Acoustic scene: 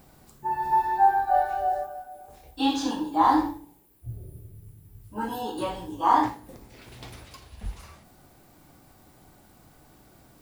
elevator